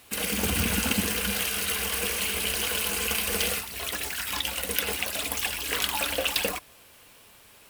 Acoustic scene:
kitchen